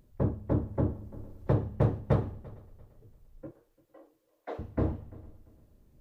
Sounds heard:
hammer, tools